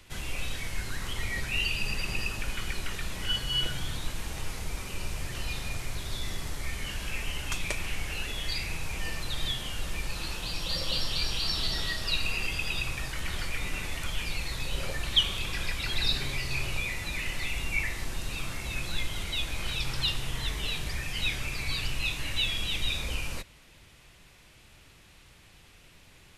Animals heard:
Apapane, Hawaii Amakihi, Iiwi, Red-billed Leiothrix